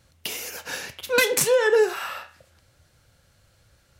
Sneeze held but it escaped (tried to sing but sneezed instead)
I tried to sing but sneezed instead. It's one of those sneezes you try to hold.